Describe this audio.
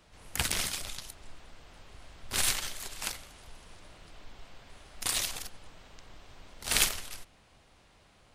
Rustling through a small pile of leaves a few times.